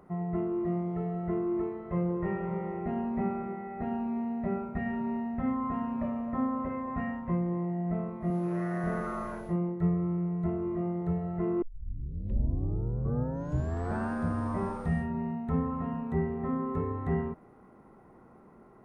There's Moos and drums and piano in this music.
Fianlized version available too.
Cheers!